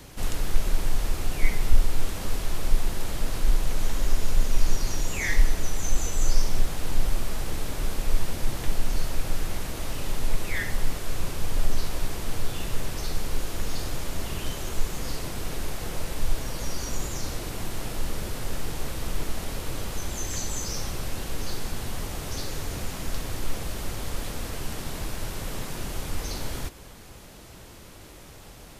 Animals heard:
American Redstart, Least Flycatcher, Veery